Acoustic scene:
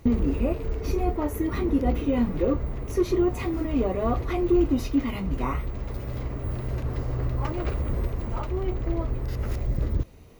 bus